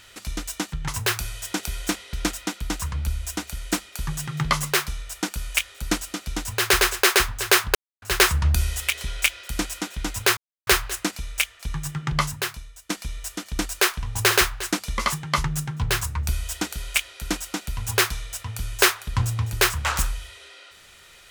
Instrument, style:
drum kit, latin